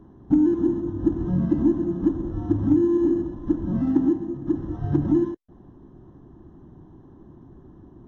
beat with kaoos